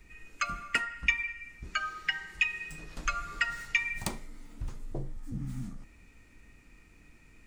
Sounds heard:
phone ringing